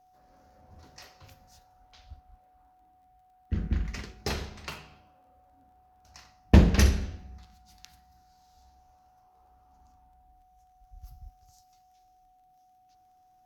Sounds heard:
door open close